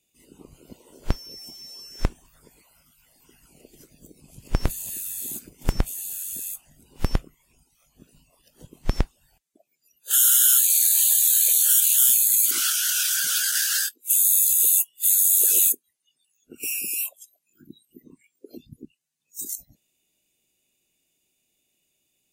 read pendrive
Sounds of the internal PC when reading various files from a pen drive.
Recorded with a regular recorder, using the line output as source.